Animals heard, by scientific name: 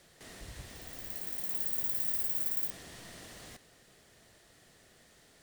Chorthippus biguttulus